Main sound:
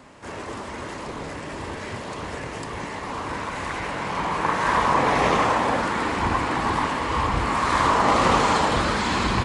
bicycle